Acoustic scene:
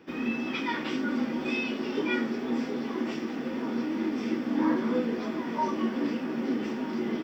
park